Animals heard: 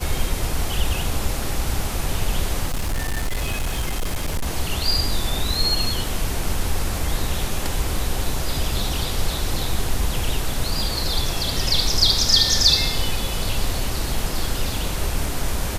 Blue-headed Vireo, Eastern Wood pewee, Hermit Thrush, Ovenbird